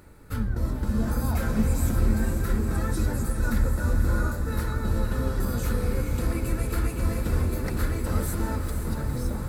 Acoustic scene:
car